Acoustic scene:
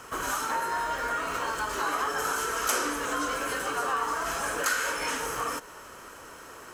cafe